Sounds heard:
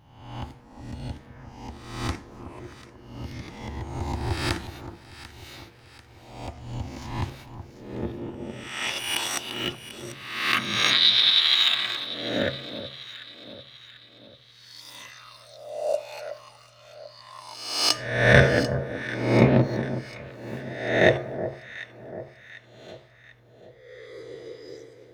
keyboard typing